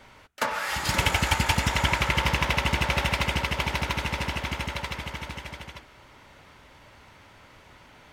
A lawn tractor starting up